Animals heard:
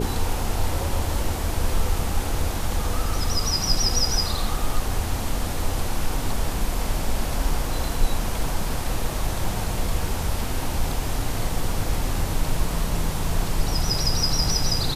Black-throated Green Warbler, Common Loon, Yellow-rumped Warbler